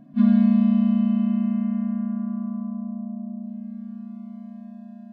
Just a small test with harmonics, and placing a floor and ceiling on some sine waves.